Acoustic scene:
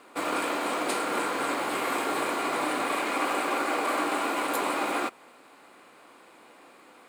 subway